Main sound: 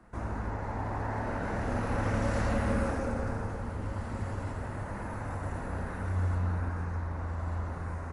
bus